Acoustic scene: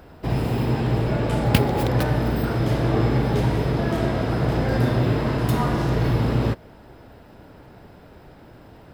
subway station